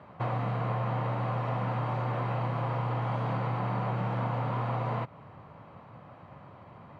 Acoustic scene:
elevator